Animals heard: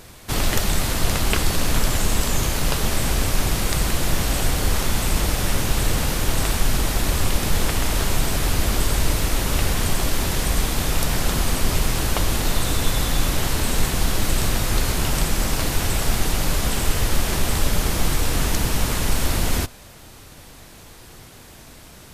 Black-and-white Warbler, Winter Wren